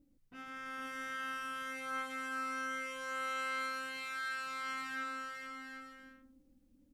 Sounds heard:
bowed string instrument, musical instrument, music